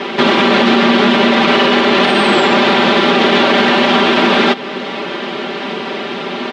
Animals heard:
Hermit Thrush